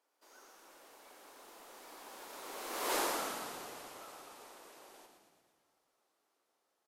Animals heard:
American Crow, Black-throated Green Warbler